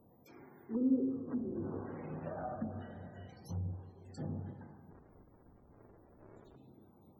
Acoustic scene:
elevator